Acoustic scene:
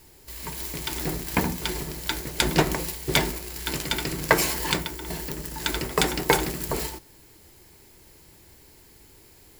kitchen